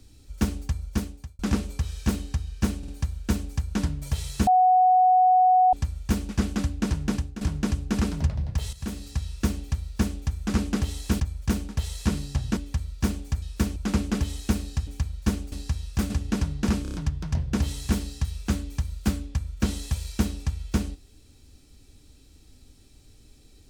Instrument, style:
drum kit, jazz